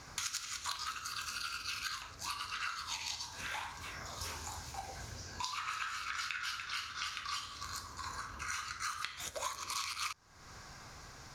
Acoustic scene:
restroom